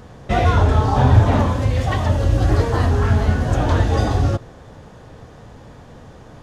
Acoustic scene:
restaurant